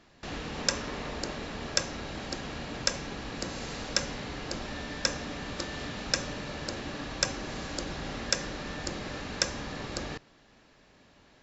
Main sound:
valve